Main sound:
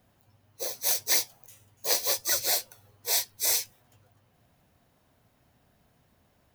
sniff